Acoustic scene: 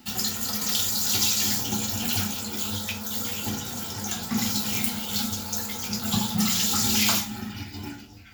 restroom